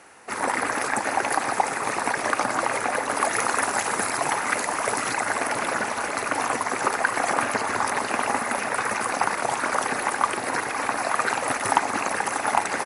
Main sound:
stream or river